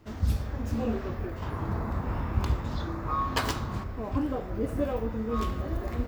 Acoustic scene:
residential area